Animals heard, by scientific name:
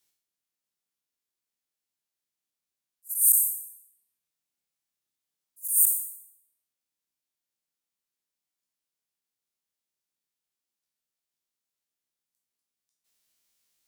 Synephippius obvius